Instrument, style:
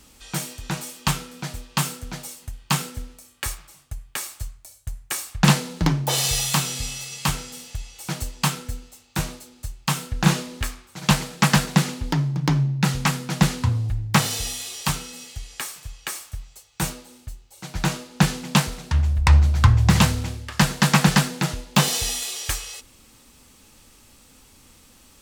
drum kit, reggae